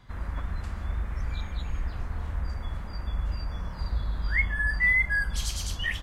Blackbird botanical gardens Aarhus
This blackbird was singing in the Botanical Gardens in Aarhus / Denmark, which are right next to the city centre and contain plants and trees from all over the world. There are some city noises, but its song is magic. Shure WL183 microphones, FEL preamp into R-09HR recorder.
field-recording, aarhus, birdsong, city, blackbird, spring, denmark